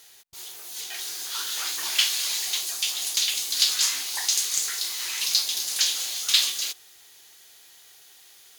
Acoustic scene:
restroom